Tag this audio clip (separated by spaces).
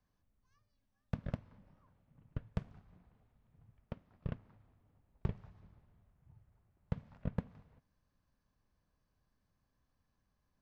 field hole recording works new blow year fire